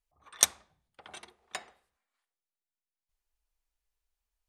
Leg vise - Turn fast
Leg vise being tightened.
1bar, 80bpm, clamp